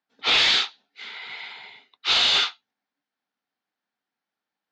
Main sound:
sniff